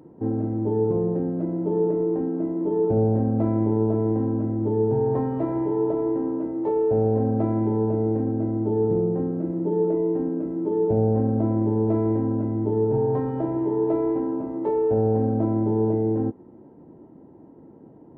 Piano loops 026 octave down long loop 120 bpm
samples, simple, simplesamples, free, reverb, 120bpm, music, loop, 120, Piano, bpm